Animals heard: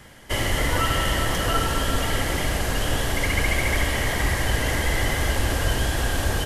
Canada Goose